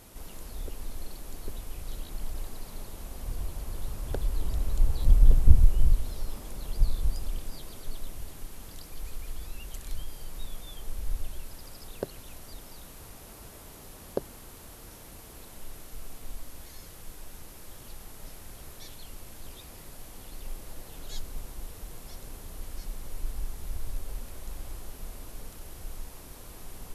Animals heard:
Eurasian Skylark, Hawaii Amakihi